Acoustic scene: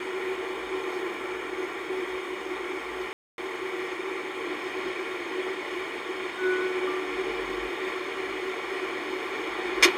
car